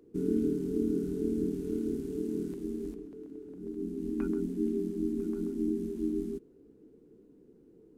pad 003 deepspace hammered acoustics
deep pad sounds based on mallet sounds, physical modelling
dub, mallet, pad, sounddesign, key